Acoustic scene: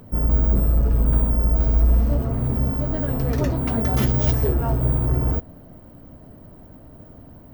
bus